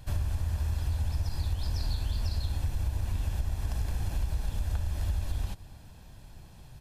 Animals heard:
Common Yellowthroat, Ovenbird, Red-eyed Vireo